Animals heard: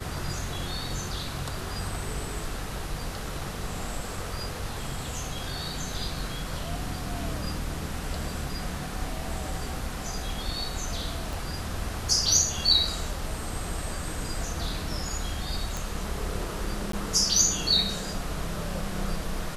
Orange-billed Nightingale-Thrush